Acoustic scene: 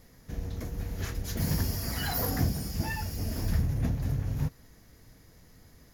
bus